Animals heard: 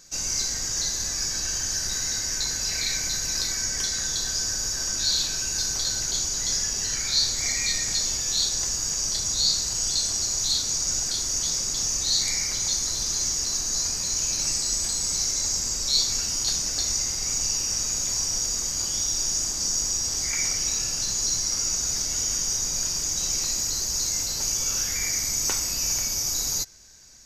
Black-faced Antthrush, Buff-throated Woodcreeper, Hauxwell's Thrush, unidentified bird